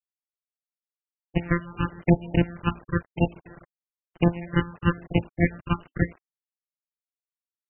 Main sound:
laughter